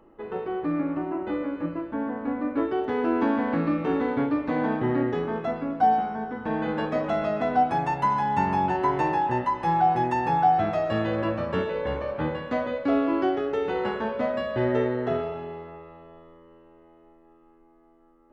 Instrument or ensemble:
solo piano